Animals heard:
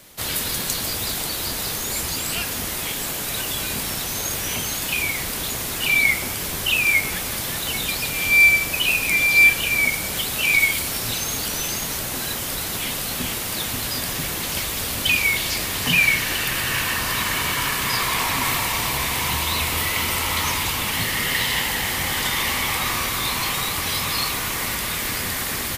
Spotted Morning-Thrush, Sulphur-breasted Bushshrike